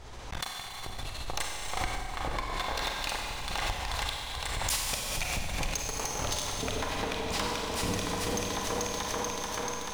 Beer Opening
Opening a beer bottle
beer, beer-opener, bottle, bottle-cap, bottle-opener